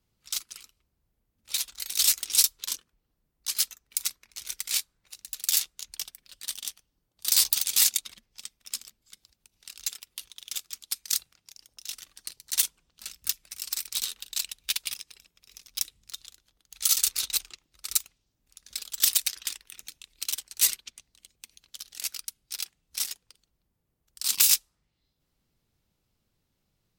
props cutlery subtle handling noises of bunch of forks mono 8040
This sound effect was recorded with high quality sound equipment and comes from a sound library called Props Box which is pack of 169 high quality audio files with a total length of 292 minutes. In this library you'll find different foley recordings.
effect, forks, fork, cutlery, foley, noise, props, sounddesign, handle, sound, tape, prop, metal, design, handling, duct